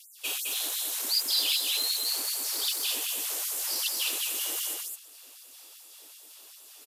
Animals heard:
Eastern Wood pewee, Red-eyed Vireo, Scarlet Tanager